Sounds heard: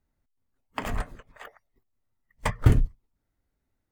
door, car, domestic sounds and home sounds, motor vehicle (road), vehicle